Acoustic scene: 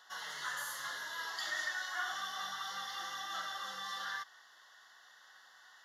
cafe